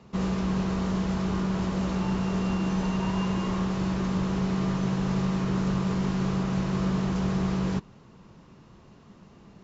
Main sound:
pump